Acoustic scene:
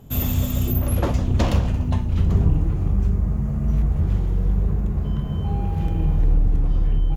bus